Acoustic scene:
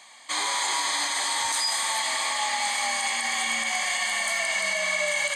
subway